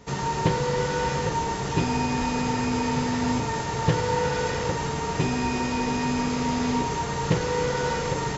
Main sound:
slide rail